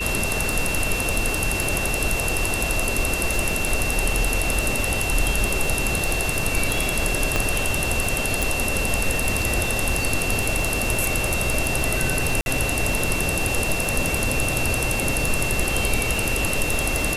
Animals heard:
Wood Thrush